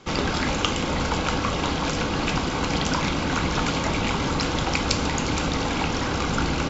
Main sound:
pump